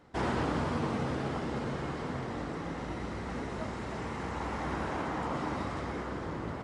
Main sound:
bus